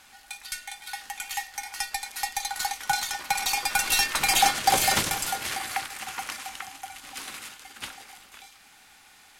Pororeki ja kello, ohi / Reindeer with a sledge, sleigh-bell, passing by galloping in a frost with the bell clanging, big freeze
Poro ja reki ohi laukaten kovassa pakkasessa kello soiden.
Paikka/Place: Suomi / Finland / Inari, Lisma
Aika/Date: 12.01.1977
Aisakello, Christmas, Field-Recording, Finland, Finnish-Broadcasting-Company, Freeze, Frost, Gallop, Joulu, Lapland, Lappi, Laukka, Lumi, Pakkanen, Poro, Pororeki, Reindeer, Reki, Sledge, Sleigh-Bell, Snow, Soundfx, Suomi, Talvi, Tehosteet, Winter, Yle, Yleisradio